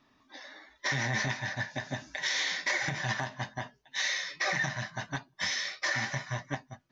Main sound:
laughter